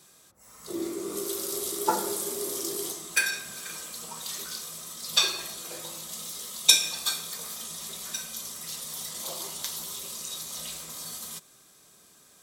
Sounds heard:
cutlery dishes, running water